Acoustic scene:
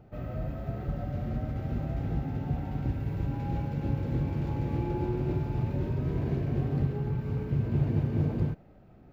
subway